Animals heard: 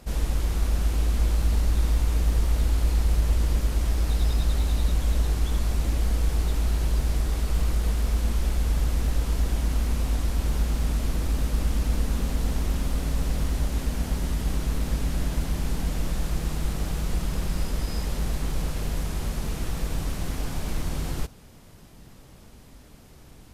Black-throated Green Warbler, Winter Wren